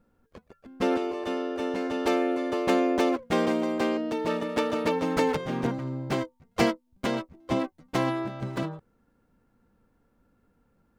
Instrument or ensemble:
acoustic guitar